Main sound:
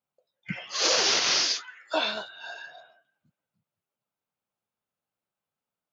sniff